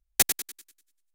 cooledit auditorium
2nd set of impulse responses created in Cool Edit 96 with the "echo", "delay", "echo chamber", and "reverb" effect presets. I created a quick burst of white noise and then applied the effects. I normalized them under 0db so you may want to normalize hotter if you want.